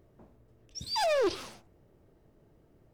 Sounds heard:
dog, domestic animals and pets, animal